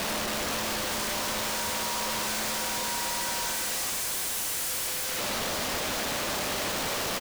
crash1 reverse
crash, cymbal, processed, remix, request, reverse, sfx, whoosh, wierd